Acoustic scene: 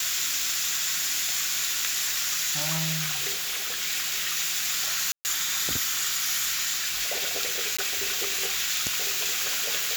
restroom